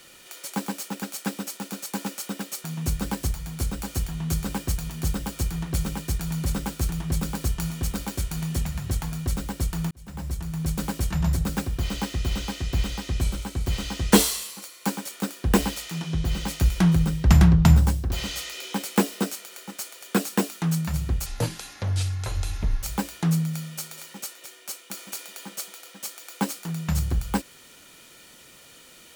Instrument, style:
drum kit, jazz